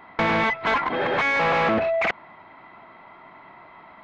Randomly played, spliced and quantized guitar track.
120bpm, buzz, distortion, gtr, guitar, loop, overdrive